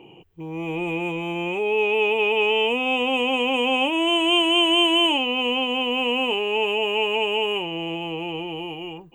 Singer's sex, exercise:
male, arpeggios